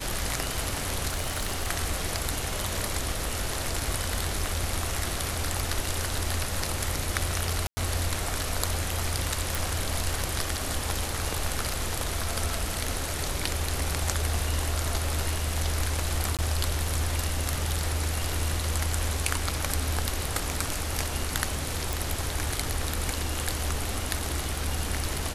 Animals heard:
Canada Goose